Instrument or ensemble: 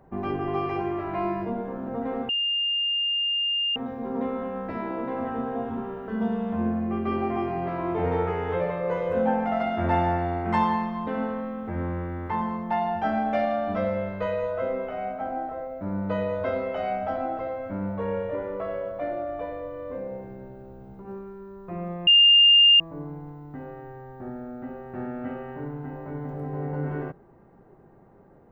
solo piano